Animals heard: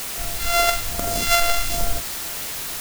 Hermit Thrush